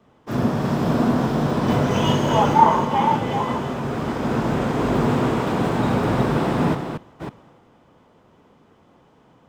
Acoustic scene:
subway station